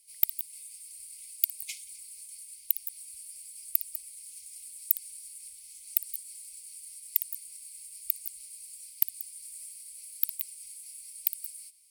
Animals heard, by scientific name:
Leptophyes laticauda